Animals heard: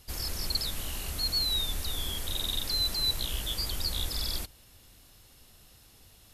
Eurasian Skylark